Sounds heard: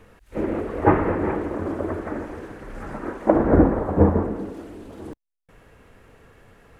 thunder, thunderstorm